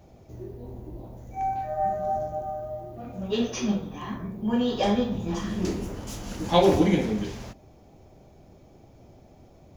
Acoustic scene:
elevator